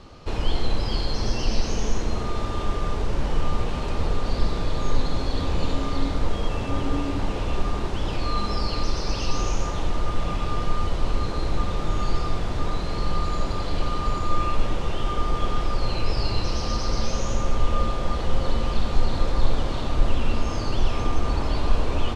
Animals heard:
Black-capped Chickadee, Black-throated Blue Warbler, Eastern Wood pewee, Ovenbird, Pine Warbler, Scarlet Tanager